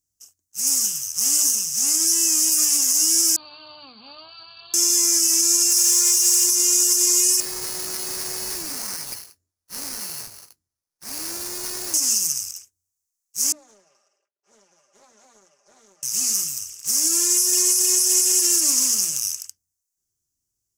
Blender / Mixer
Mono recording of a small cooking blender that, after some pitching and processing, I used as a layer for a robot's movement mechanism.
Gear: Oktava MC 012 -> JoeMeek VC1Qcs -> Audiofuse interface